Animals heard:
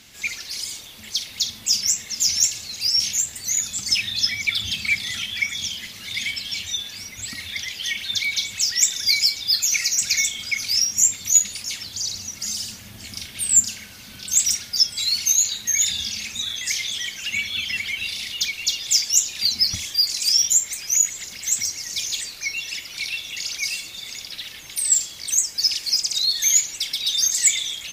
Amethyst Sunbird, White-browed Robin-Chat